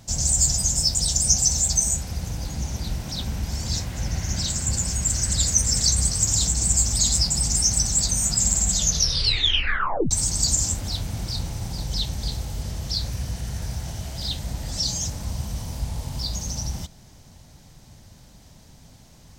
European Goldfinch bird
Recorded with Sound Devices 302 + 2x Primo EM172 Omnidirectional mics. This recording is perfectly looped
bird, birdsong, field-recording, nature